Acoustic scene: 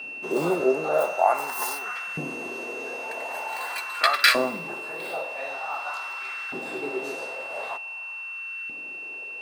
crowded indoor